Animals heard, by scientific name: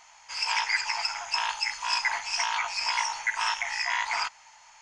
Dendropsophus minutus, Dendropsophus nanus, Physalaemus nattereri, Pithecopus azureus, Scinax fuscovarius